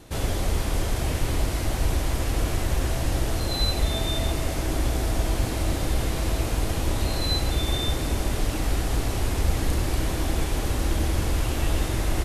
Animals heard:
Black-capped Chickadee